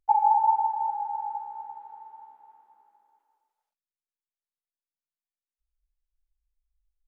Sonar A DRY
Processed recording of a railing in the key of A.